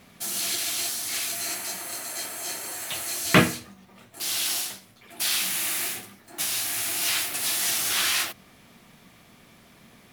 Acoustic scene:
restroom